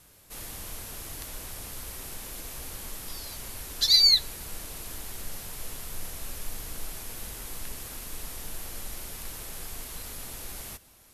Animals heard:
Hawaii Amakihi